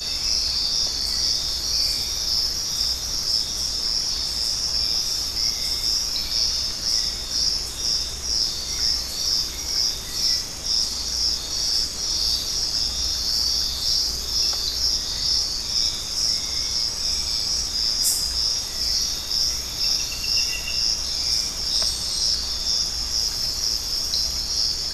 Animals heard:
Hauxwell's Thrush, Thrush-like Wren